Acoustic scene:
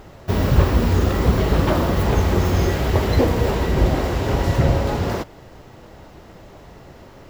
subway station